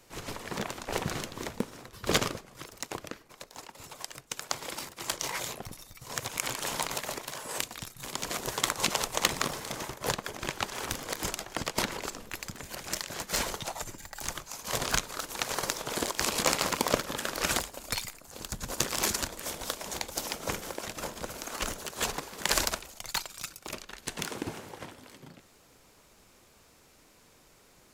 Charcoal placed into a makeshift recording bed/pallet with a fabric for dampening. Recorded with ZoomH5 at 96Hz. Raw file recordings with a bit of noise reduction.